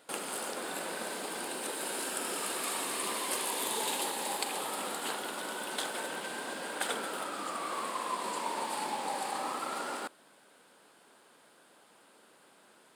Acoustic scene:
residential area